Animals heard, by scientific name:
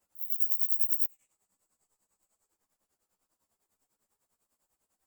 Saga hellenica